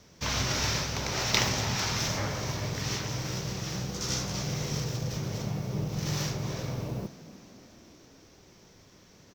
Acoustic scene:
elevator